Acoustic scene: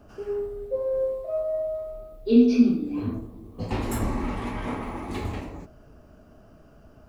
elevator